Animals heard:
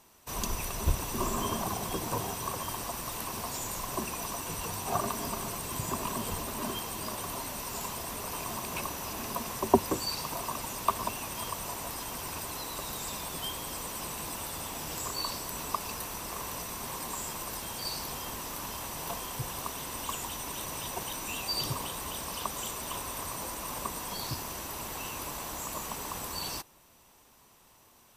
Gray Apalis, Spectacled Weaver